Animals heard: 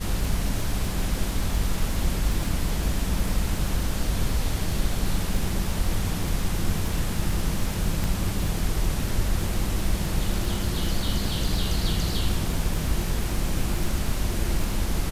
Ovenbird